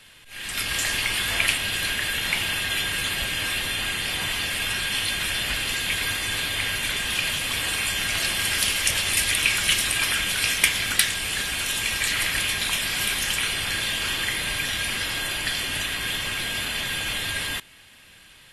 24.12.2010: about 15.00. my family home. the sound of pipes. corridor. Jelenia Gora (Low Silesia region, south-west Poland).
swoosh, field-recording, water, pipes